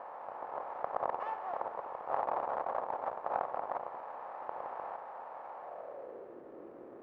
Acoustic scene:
residential area